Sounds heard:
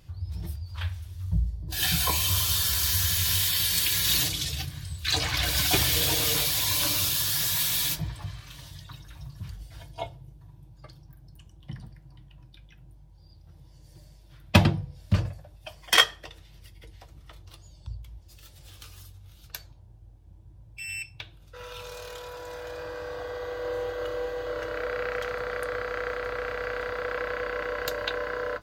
coffee machine, running water